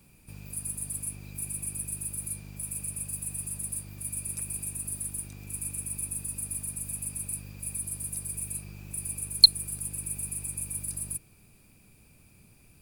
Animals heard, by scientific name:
Eugryllodes pipiens